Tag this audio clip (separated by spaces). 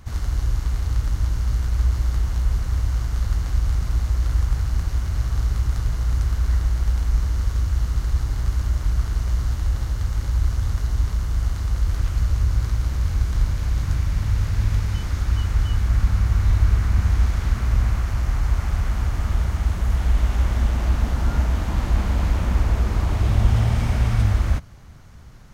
binaural electricity field-recording power-lines